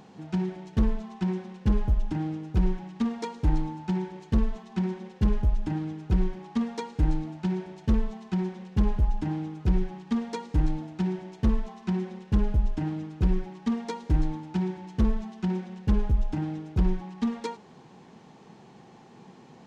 Enjoy and feedback is appreciated!
Created on Fl Studio > Nexus, Gladiator, with a simple kick and a delay.